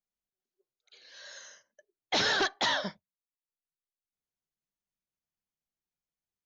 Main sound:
cough